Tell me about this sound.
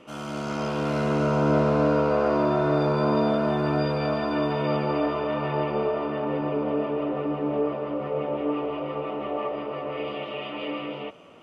ab cello atmos
a layered cello with evolving pad
sound, drone